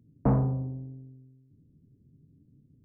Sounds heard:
drum, percussion, musical instrument, music